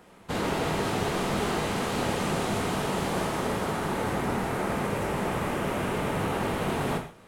Sound of mediterranean sea in the beach of Gandía in an afternoon of a day of November with calm weather. You can hear the waves and the wind with some sounds of steps of people walking in the shore.
Gand, beach, shore, a, mediterranean